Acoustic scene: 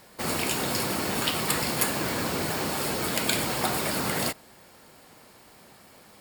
restroom